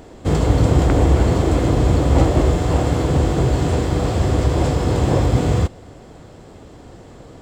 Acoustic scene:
subway